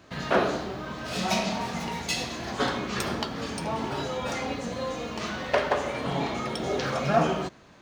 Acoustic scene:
cafe